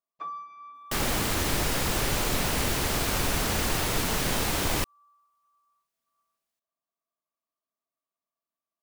88 piano keys, long natural reverb: up to 13 seconds per note
THIS IS ME GIVING BACK
You guys saved my bacon back in the day. Recently I searched for free piano notes for a game I'm making, but the only ones I could find ended too quickly. I need long reverb! Luckily I have an old piano, so I made my own. So this is me giving back.
THIS IS AN OLD PIANO!!!
We had the piano tuned a year ago, but it is well over 60 years old, so be warned! These notes have character! If you want perfect tone, either edit them individually, generate something artificially, or buy a professional set. But if you want a piano with personality, this is for you. being an old piano, it only has 85 keys. So I created the highest 3 notes by speeding up previous notes, to make the modern standard 88 keys.
HOW THE NOTES WERE CREATED
The notes are created on an old (well over 50 years) Steinhoff upright piano. It only has 85 keys, so I faked the highest 3 keys by taking previous keys and changing their pitch.